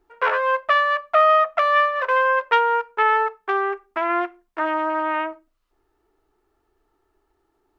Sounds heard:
trumpet, brass instrument, musical instrument, music